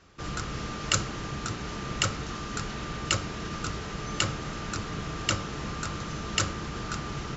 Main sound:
valve